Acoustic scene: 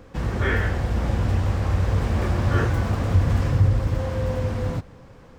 bus